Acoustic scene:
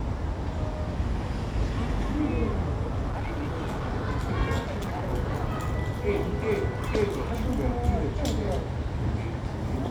residential area